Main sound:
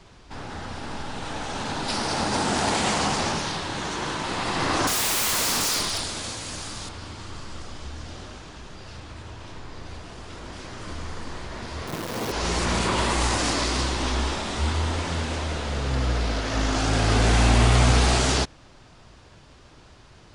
rain